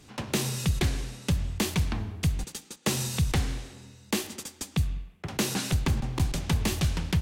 Drum Beat 2 - 95bpm
Groove assembled from various sources and processed using Ableton.